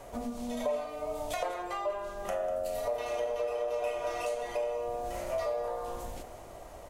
chinese music pipa voice
chinese traditional music recorded in Suzhou
voice, pipa, chinese, concert, music, live